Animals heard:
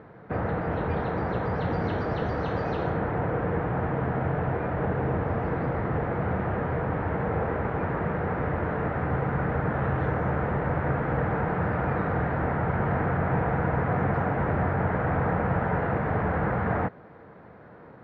Ovenbird, Yellow Warbler